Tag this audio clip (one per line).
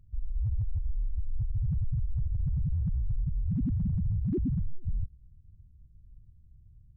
chaos
chuck
programming
sci-fi
sine